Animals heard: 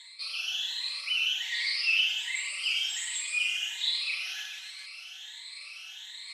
Black-and-white Warbler, Dark-eyed Junco, Red-eyed Vireo, Rose-breasted Grosbeak